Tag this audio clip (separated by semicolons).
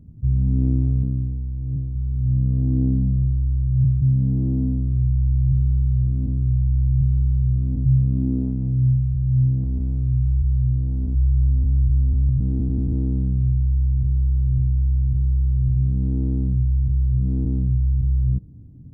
Minimoog; Pitch